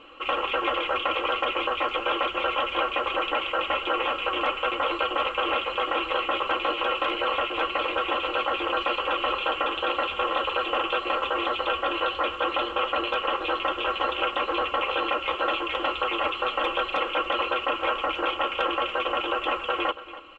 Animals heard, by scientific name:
Boana faber, Sphaenorhynchus surdus